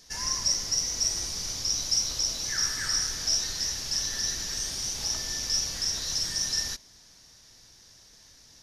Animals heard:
Bartlett's Tinamou, Black-faced Antthrush, Solitary Black Cacique, unidentified bird